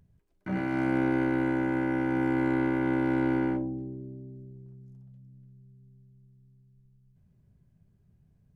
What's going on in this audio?
Cello - C2 - other
Part of the Good-sounds dataset of monophonic instrumental sounds.
instrument::cello
note::C
octave::2
midi note::24
good-sounds-id::235
dynamic_level::f
Recorded for experimental purposes
single-note, C2, good-sounds, neumann-U87, multisample, cello